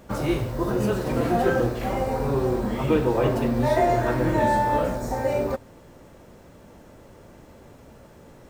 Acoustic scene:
cafe